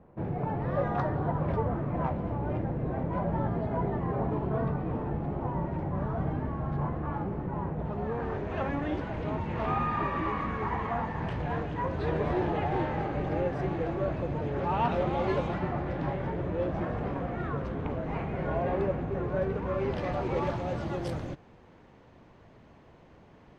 park square people some close voices spanish and distant traffic hum Havana, Cuba 2008